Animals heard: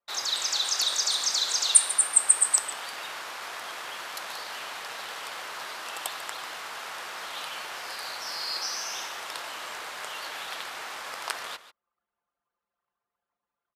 Black-throated Blue Warbler, Ovenbird, Red-eyed Vireo, Unknown